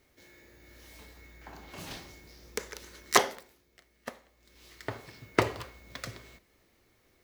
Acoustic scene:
kitchen